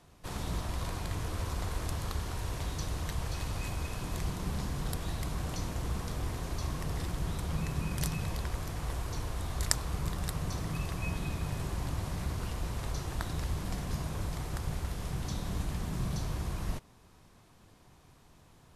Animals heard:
Tufted Titmouse, unidentified bird